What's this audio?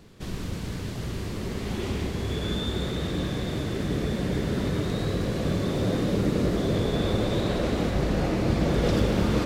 street scene 1
Two working men, passing cars in background and then tram.
field-recording, hammer, street, tram